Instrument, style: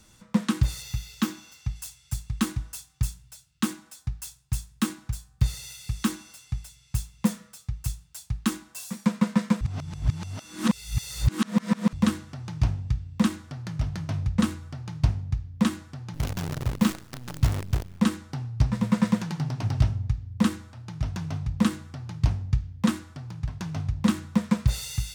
drum kit, rock